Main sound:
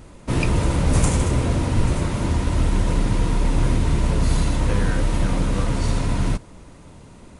bus